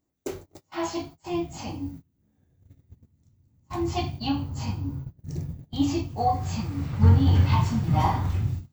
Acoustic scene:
elevator